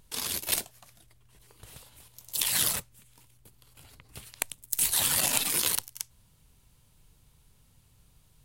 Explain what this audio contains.
Ripping White Paper 01
Someone ripping white paper.
Paper, Rip, Ripping, White